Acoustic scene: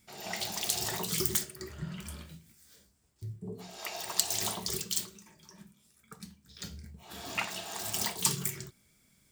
restroom